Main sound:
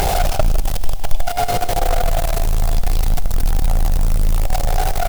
mosquito